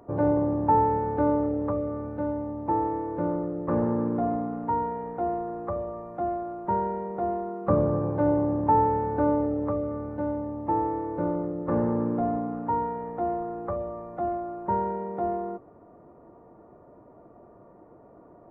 PNO Loop
Sad, soft piano loop. Loop was created by me with nothing but sequenced instruments within Logic Pro X.
dark, loop, loops, music, piano, sad, solo